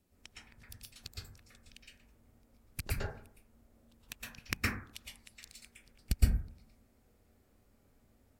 USB Cable Connect And Disconnect (Plug)
Connecting and Disconnecting USB Mini connector to my Sansa.
cable, connect, disconnect, interaction, interface, plug, unplug, usb